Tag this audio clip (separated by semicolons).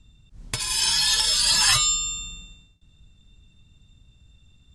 Scrape; Sword; Sharp; Knife; Metal